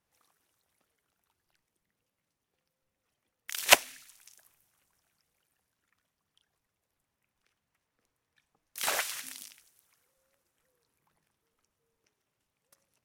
Water on concrete
A bucket full of water reversed on a concrete floor, recorded close with a Neuman KM185 outside.